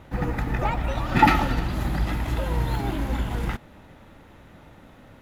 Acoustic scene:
park